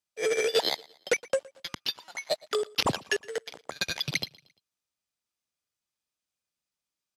incantor 4 (2 parts kinda)
This is a short sample of some random blatherings from my bent Ti Math & Spell. Typical phoneme randomness.
analog, bent, phoneme, random, spell